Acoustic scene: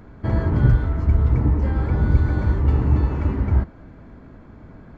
car